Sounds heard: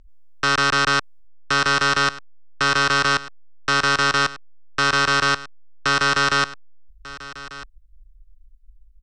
alarm